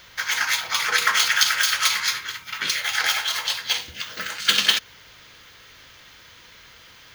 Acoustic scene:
restroom